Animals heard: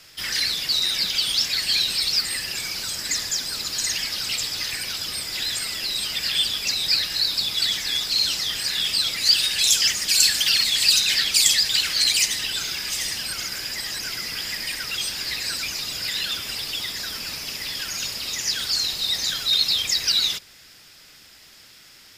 Pale White-eye